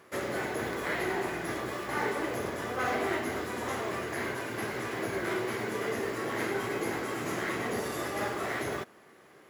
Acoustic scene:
crowded indoor